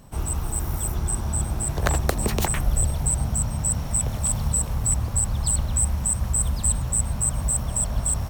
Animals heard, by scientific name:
Allonemobius fasciatus